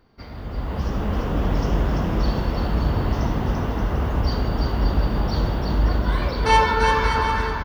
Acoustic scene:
residential area